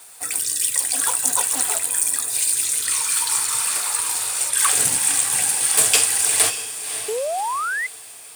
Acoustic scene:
kitchen